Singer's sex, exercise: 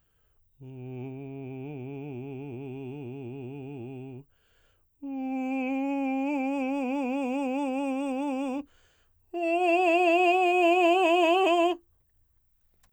male, long tones